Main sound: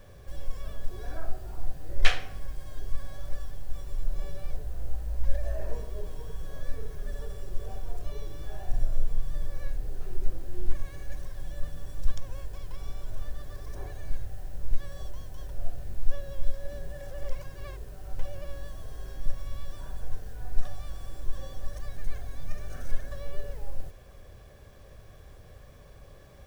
mosquito